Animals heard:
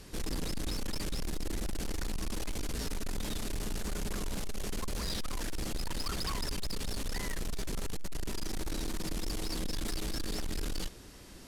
Chinese Hwamei, Hawaii Amakihi